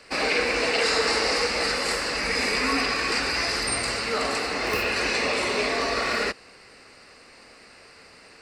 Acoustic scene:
subway station